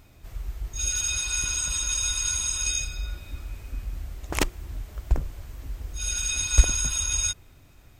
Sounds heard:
bell ringing, footsteps